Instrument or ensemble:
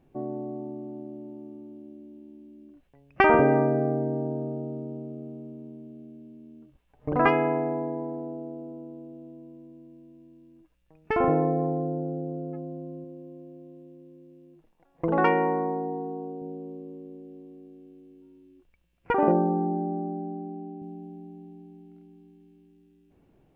electric guitar